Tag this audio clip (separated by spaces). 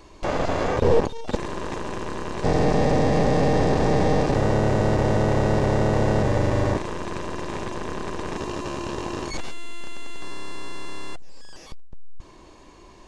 abstract broken digital electric freaky glitch machine mechanical noise sound-design